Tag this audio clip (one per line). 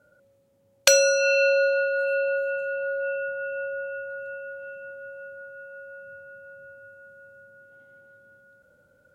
metallic
percussion
ring
metal
bell
gong